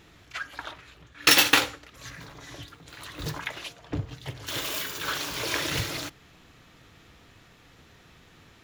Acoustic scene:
kitchen